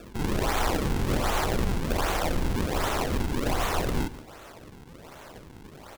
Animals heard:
Red-eyed Vireo